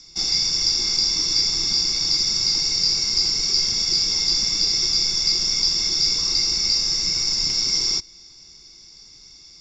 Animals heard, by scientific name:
Dendropsophus cruzi